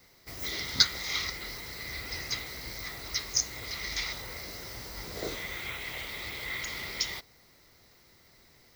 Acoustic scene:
elevator